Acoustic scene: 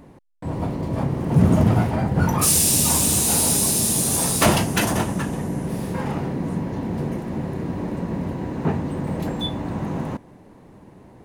bus